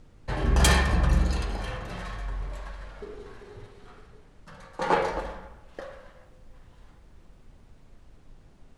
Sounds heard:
crushing